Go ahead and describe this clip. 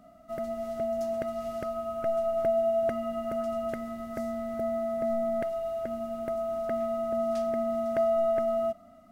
singing-bowl-beat
A singing bowl hit repeatedly with the leather part of the mallet.
harmonic, thalamus-lab, tibetan, tibetan-bowl